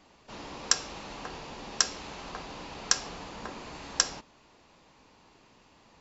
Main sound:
valve